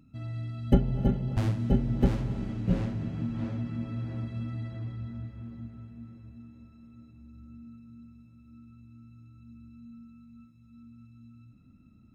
freaky news
A musical scene supporting suspenseful moments
weird, psycho, freak, suspense, science-fiction, dark, music, crazy, freaky, horror, space, sci-fi